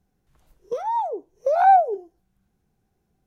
Bird - Artificial 1
This is an artificial bird sound, made with a human voice.